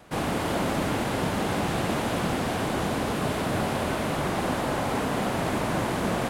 Sound of mediterranean sea in the beach of Gandía in an afternoon of a day of November with calm weather. You can hear the waves and the wind with some sounds of steps of people walking in the shore.
Gand, beach, shore, a, mediterranean